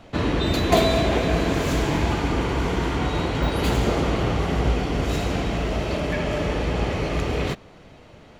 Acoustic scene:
subway station